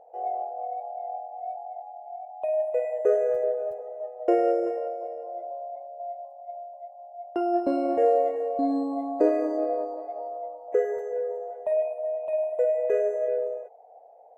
A sweet sounding Synth Piano - Light shaped Sine wave with a little reverb and delay effect ... Played in ---- . Created in Samplitude Music Studio with the Absynth 5 Synth and some internal effects. It´s an element of a glitchy Drum n Bass Track but quietly useful for other things like strethcing or backwards ...
Shape, Absynth, Ambience, wave, processed, Synthesis, Sine